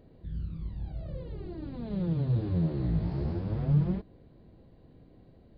laser spaceship digital